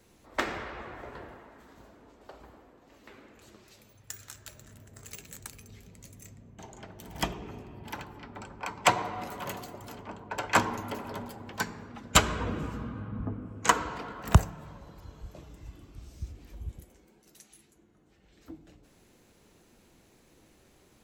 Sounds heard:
door open close, footsteps, keychain